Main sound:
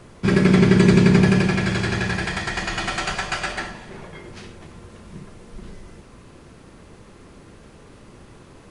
jackhammer